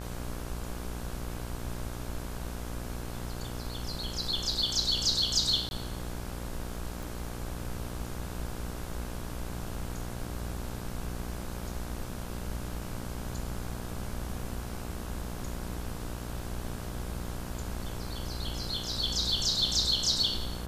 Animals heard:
Ovenbird